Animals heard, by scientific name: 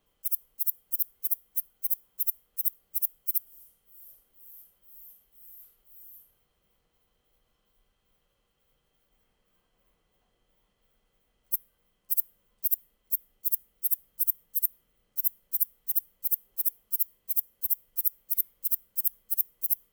Platycleis intermedia